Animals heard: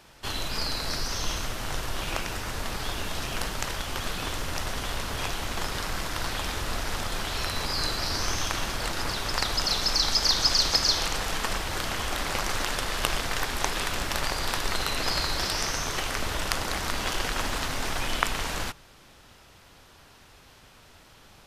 Black-throated Blue Warbler, Ovenbird, Red-eyed Vireo